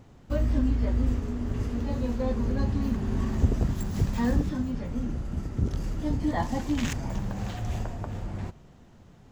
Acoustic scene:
bus